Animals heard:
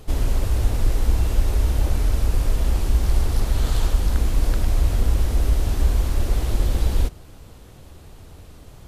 Hermit Thrush, Ovenbird